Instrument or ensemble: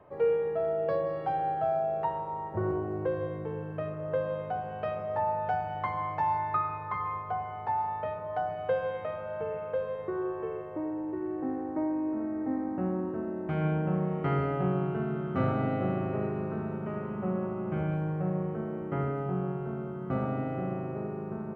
solo piano